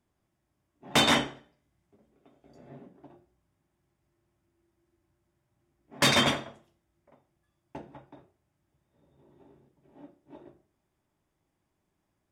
Beer Bottle Falling Down - Over
I needed a beer bottle falling over. Recorded on a Samsun studio condenser mic.
Falling, Over, Bottle, Beer, Tipping